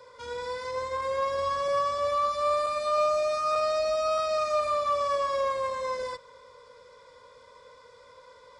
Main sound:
crying